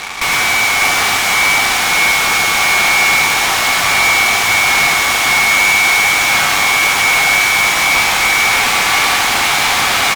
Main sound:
pump